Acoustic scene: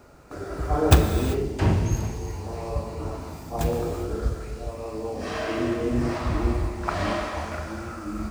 elevator